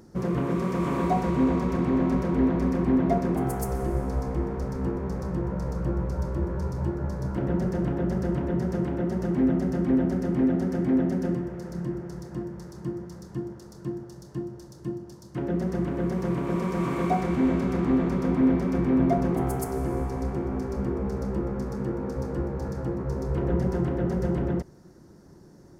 Orchestral Suspense Loop 3
Free!
120 BPM loop. Suspenseful and dramatic.